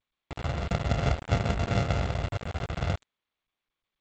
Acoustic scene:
residential area